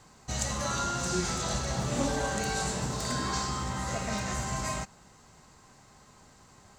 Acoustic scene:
restaurant